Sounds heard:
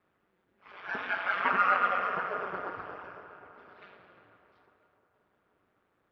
laughter, human voice